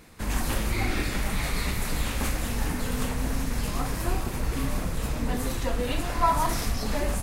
Atmo - Zoo - Besucher - Eberswalde - 201107
Atmosphere of visitors of a zoo. In the end you can hear a electric car passing.
atmosphere, visitor, zoo